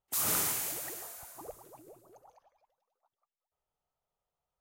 Getting poisoned by an evil mushroom. Sound made for a cancelled student game.